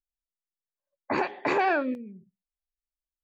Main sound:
throat clearing